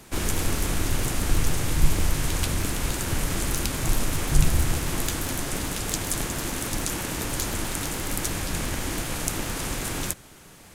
EM-172 Microphone test: Thunder
A quick test of the EM-172 microphone capsules. Placement was just inside the window approx 20cm apart during a heavy rain/thunderstorm. I wanted to see how well the caps reproduced the low frequency rumble of the thunder.